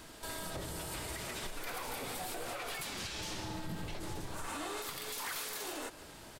die cut
die, industrial, machine, factory, field-recording, metal, processing
field-recording, machine